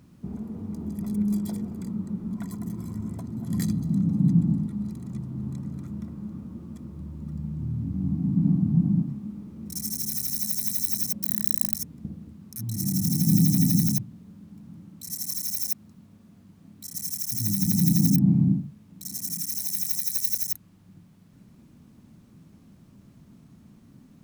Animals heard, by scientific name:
Parnassiana parnassica